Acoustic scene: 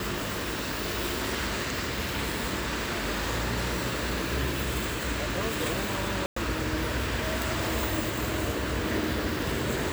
street